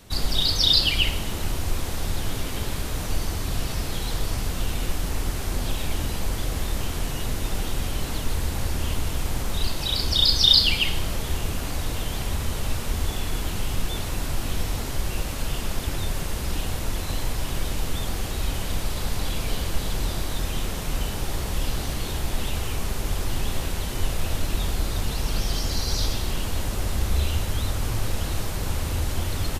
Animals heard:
Blue Jay, Chestnut-sided Warbler, Mourning Warbler, Red-eyed Vireo